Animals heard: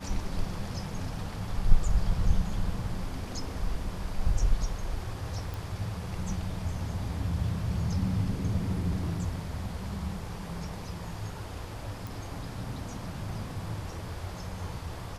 Rufous-capped Warbler